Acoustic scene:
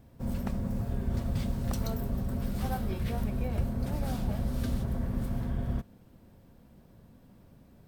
bus